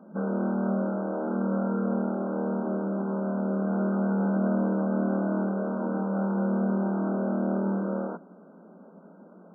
Forest Meditation
Deep meditation, flow and wind, a moment to myself.